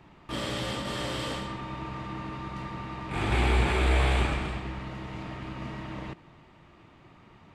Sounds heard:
mechanisms